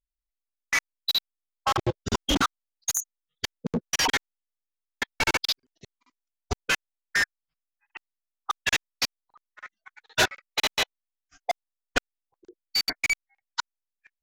Video codec audio glitches
Audio glitches of a video conversion from mkv to mpg file.
errors, glitches, noises